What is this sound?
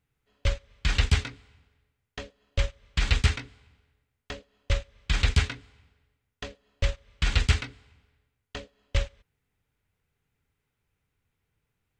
self made drum loop 3
loop, rhythm